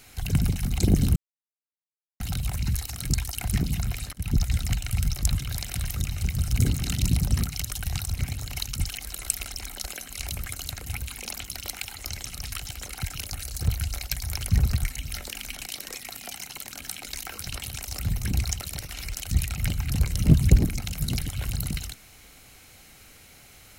Water trickle
a little fountain i found on the camino de santiago. recording with my phone mic.
ambience, ambient, babbling, brook, bubbling, creek, daytime, drip, field-recording, flow, flowing, forest, gurgle, gurgling, liquid, meditation, meditative, nature, relaxation, relaxing, river, shallow, splash, stream, trickle, trickling, water, woodlands, woods